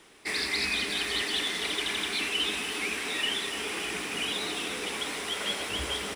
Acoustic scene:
park